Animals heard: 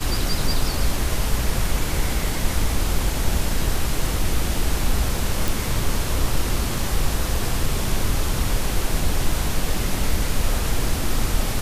Pileated Woodpecker, Yellow-rumped Warbler